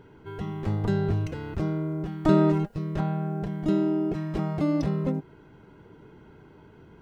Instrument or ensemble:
acoustic guitar